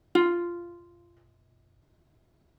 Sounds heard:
plucked string instrument, musical instrument, music